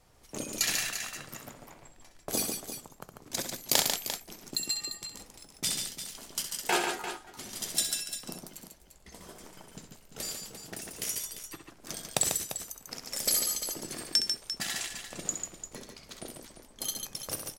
recording of someone walking over the floor of a shed covered with thousands old car parts, nuts, bolts etc.
recorded at kyrkö mosse car graveyard, in the forest near ryd, sweden
metal, car, step, field-recording, parts, walk, metallic